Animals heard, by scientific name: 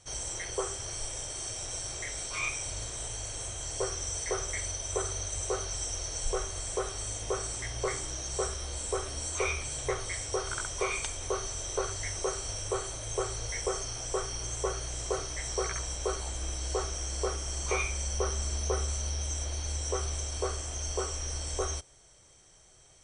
Boana albomarginata, Boana faber, Dendropsophus elegans, Phyllomedusa distincta